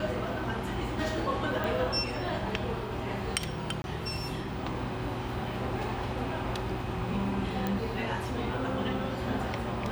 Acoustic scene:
restaurant